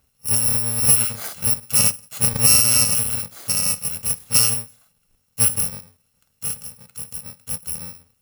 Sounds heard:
male singing, singing, human voice